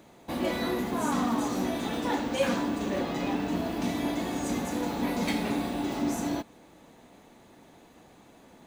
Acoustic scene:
cafe